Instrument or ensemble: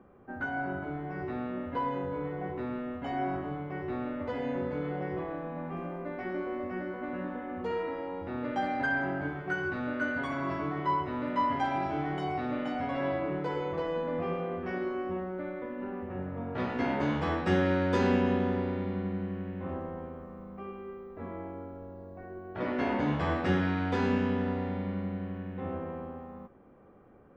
solo piano